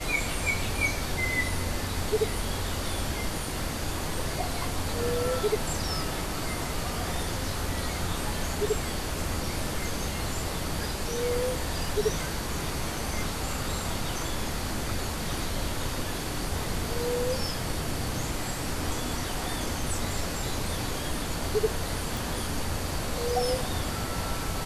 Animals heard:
Andean Motmot, White-tipped Dove, Yellow-backed Oriole